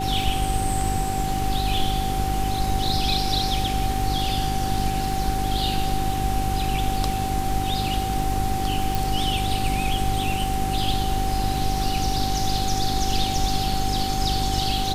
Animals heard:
Eastern Chipmunk, Mourning Warbler, Ovenbird, Red-eyed Vireo, Scarlet Tanager